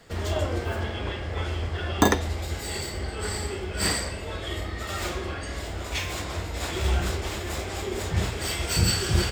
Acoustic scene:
restaurant